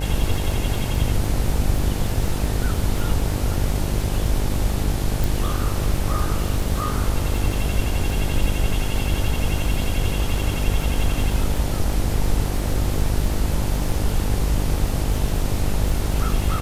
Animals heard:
American Crow, Red-breasted Nuthatch